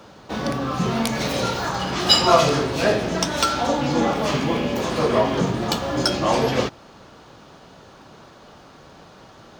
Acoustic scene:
cafe